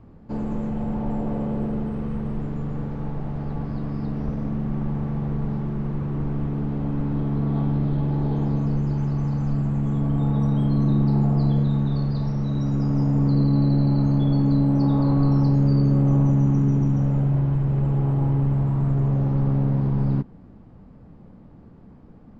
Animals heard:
Blackburnian Warbler, Golden-crowned Kinglet, Northern Parula, Ovenbird, Winter Wren